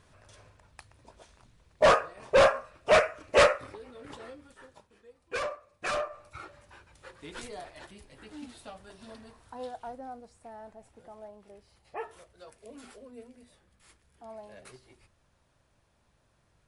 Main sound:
speech